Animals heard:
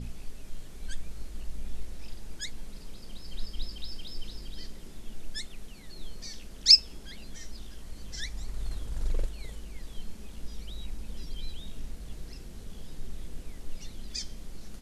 Eurasian Skylark, Hawaii Amakihi